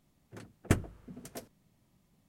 car door open peugeot 307
peugeot 307 door open
car, door, lock, unlock, vehicle